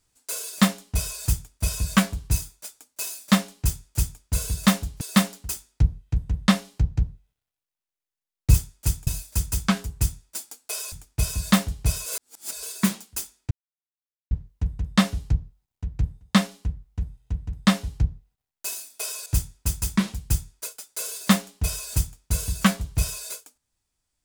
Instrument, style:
drum kit, hiphop